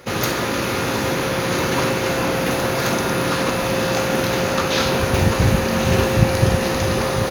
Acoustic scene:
residential area